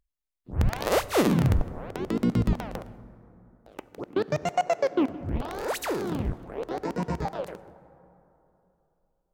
Glitch Vinyl Scratch
fracture, record, scratch, scratching, scrub, tape, vinyl